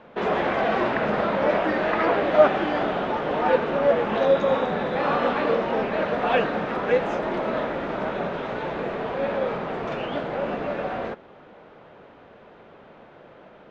I'm in the Olympic Stadium in Amsterdam, amongst Romanian supporters yelling encouragement to their soccerteam. You can hear the ball getting kicked. There is a near-goal (ooohhhh!) and an unintelligible announcement over the tannoys.